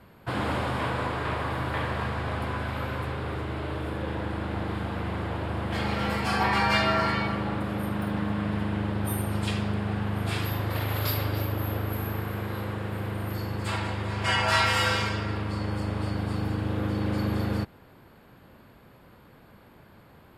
carnevali sound walk
Soundwalk. part of the field recording workshop "Movimenti di immagini acustiche". Milan - October 29-30 2010 - O'.
Participants have been encouraged to pay attention to the huge acoustic changes in the environment of the Milan neighborhood Isola. Due to the project "Città della moda" the old Garibaldi-Repubblica area in Milan has turned into a huge bulding site.
isola, massobrio, milan, orsi, soundwalk